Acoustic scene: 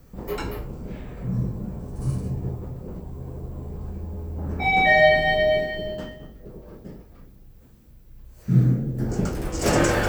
elevator